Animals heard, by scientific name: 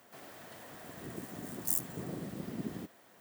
Chorthippus brunneus